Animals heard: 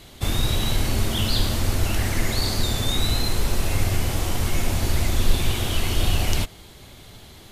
Blackburnian Warbler, Eastern Wood pewee, Ovenbird, Red-eyed Vireo, Veery